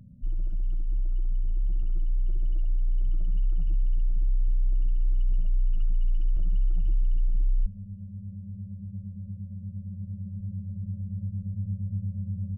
I love the sound of a struggling heavy freight train pulled by two to three powerful diesel locomotives. I have no own records (yet), so I tried to make something with my simple equipment. Yes, you are right, you hear clearly that it's not a genuine train. Waite and see, one day you'll swear I recorded a true train......
car, diesel, engine, freight, locomotive, railroad